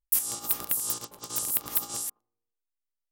I created this sound with audacity using its pluck generator as the base sound
then modding it into a somewhat electrical sound
fx, Power, Electricity, sound, sfx